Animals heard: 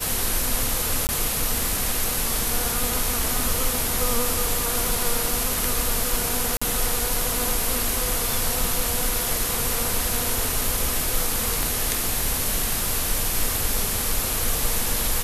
Hawaii Amakihi